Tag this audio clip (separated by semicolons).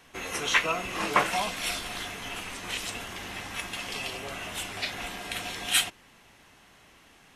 buzz; shop; sough; voices